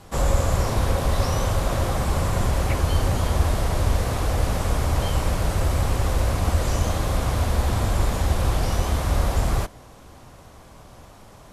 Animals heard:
American Goldfinch